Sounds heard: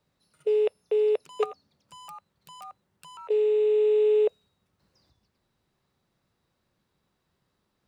telephone, alarm